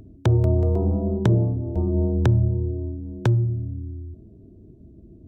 church beats
beat, church